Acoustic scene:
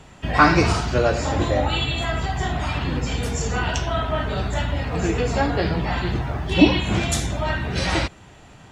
restaurant